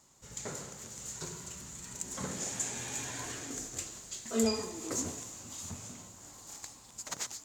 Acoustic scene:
elevator